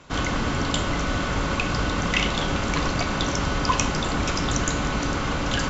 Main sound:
pump